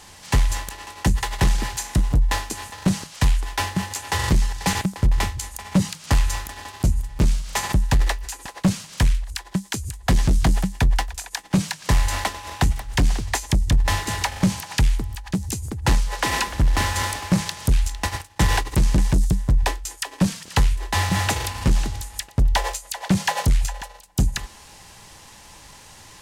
Ambient / Experimental / Chillwave Drum Loop Created with Ableton Live 10
83 BPM
Key of Bm
April 2020
beat, breakbeat, digital, drum, drum-loop, drums, electronic, evolving, glitch, groove, lofi, multisample, noise, percussion, percussive, rhythm, static